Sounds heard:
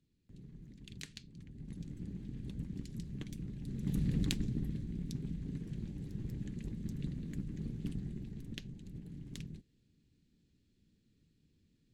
fire